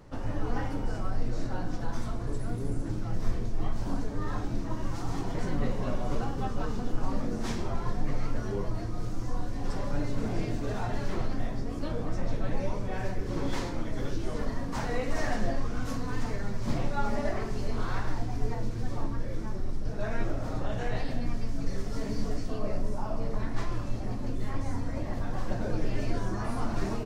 Mono recording of a Tim Horton's coffeeshop in Toronto.
crowd, ambiance, cafe, coffeeshop, murmur, field-recording, conversation